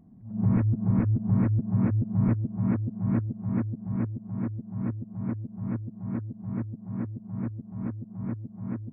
The Torrent
Reversed and delayed falling synth melody
[BPM: 105]
[Key: ~A minor]
Arp, The, FX, Delay, Loop, Water, Bounce, Reverb, Peer-to-Peer, BPM, Synth, Torrent, Rvb, 105, minor, Drowning